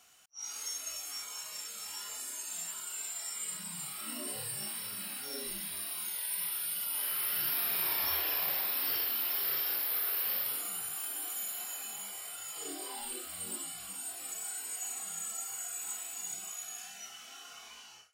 Long spacey metallic processed breath sound with active spectral envelope.